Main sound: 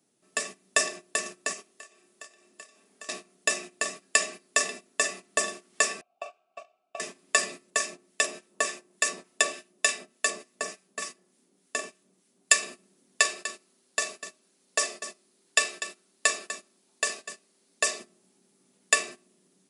drip